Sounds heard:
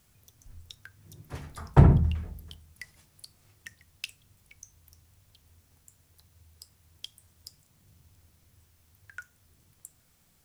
drip, liquid